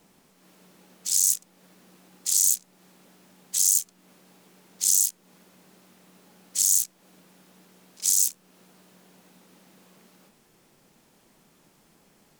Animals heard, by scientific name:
Chorthippus brunneus